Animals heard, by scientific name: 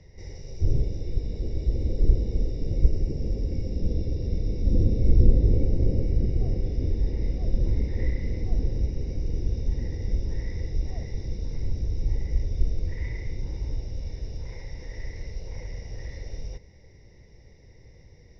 Boana albopunctata, Physalaemus cuvieri